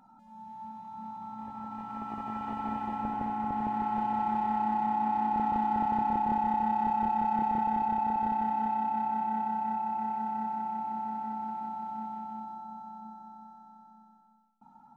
FOURNIER Jules 2019 2020 CrossingOfSpaceshipsInSpace
I created a sound which sound like a spaceship which intersects another spaceship in space.
I created 4 tones : 2 sinusoids and 2 squares smooth. 2 tones were low frequencies (220Hz) and the others 2 were high frequencies (880Hz).
After have mixed them, I used 5 times the affect reverberation with different settings each time to have a very special atmosphere on the sound.
I played with the "Size of the room", "Serious tones", "high-pitched tones" on the reverberation's settings.
Mouvement, Anxious, Crossing, Loneliness, Spaceship, Space